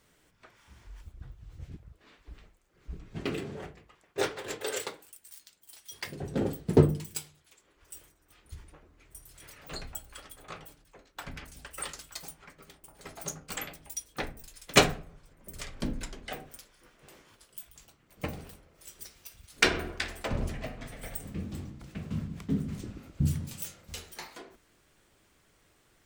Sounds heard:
door open close, footsteps, keychain, wardrobe drawer open close